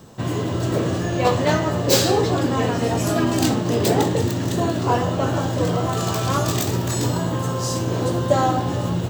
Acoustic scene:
restaurant